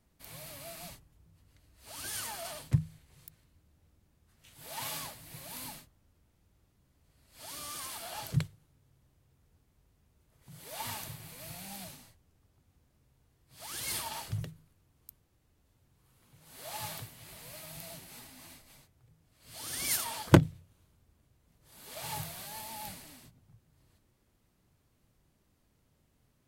Miscjdr Car Seatbelt Pull out and recoil
Honda Fit Seatbelt Movement
Seatbelt, Safety, Buckle, Automobile